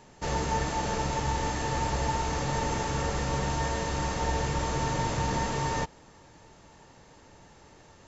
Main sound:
fan